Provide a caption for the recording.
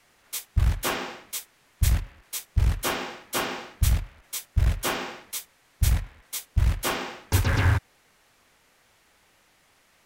NormGate+EQReverbFreqShift &mix
This time I went back to this sound:
a processed version of this sound:
by loading it in Paintshop pro and applying image processing (see original file for details).
Despite the fact my file was popular, I myself found the sound too abrasive and harsh to be musically useful. Here is another version where I mix the original sound with a processed version for a more useful result.
I used a gate with side input from the unprocessed sound to gate the harsh processed version before mixing.
The processed sound was frequency shifted down before mixing.
noisy, rhythm, sound-to-image, processing, loop, 120BPM, image-to-sound, paintshop-pro